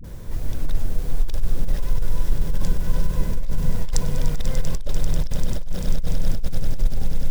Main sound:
mosquito